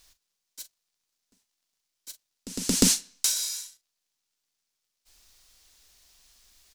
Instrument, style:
drum kit, country